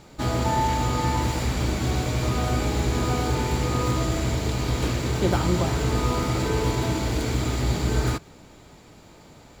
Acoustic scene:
cafe